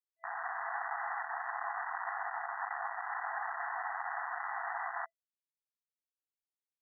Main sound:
fan